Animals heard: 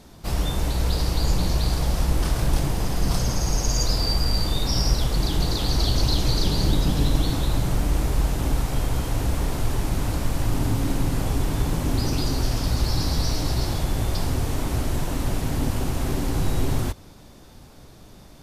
American Goldfinch, Black-capped Chickadee, Black-throated Green Warbler, Northern Parula, Ovenbird